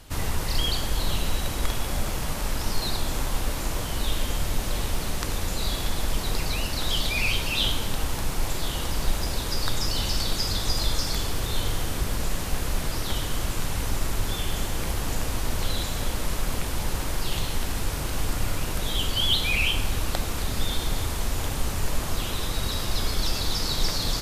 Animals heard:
Black-capped Chickadee, Blue-headed Vireo, Ovenbird, Scarlet Tanager